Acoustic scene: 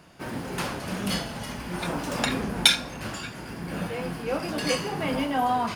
restaurant